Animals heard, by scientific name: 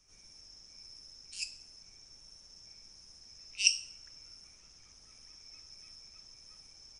Dendropsophus minutus